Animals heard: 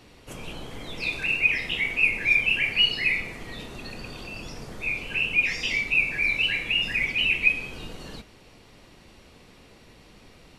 Apapane, Hawaii Amakihi, Red-billed Leiothrix